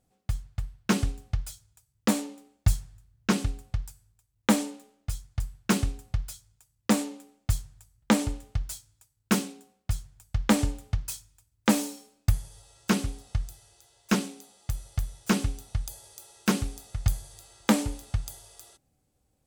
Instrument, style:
drum kit, funk